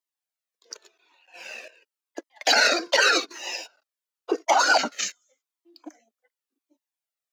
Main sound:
cough